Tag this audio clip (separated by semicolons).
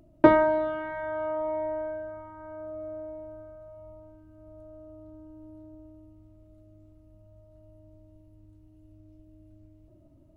german; multi; old; piano